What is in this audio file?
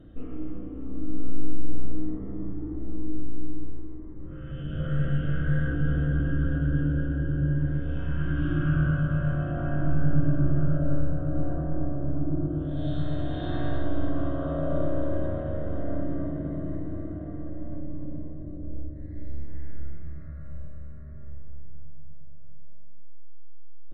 A strange spacy sci-fi sort of sound - part of my Strange and Sci-fi 2 pack which aims to provide sounds for use as backgrounds to music, film, animation, or even games.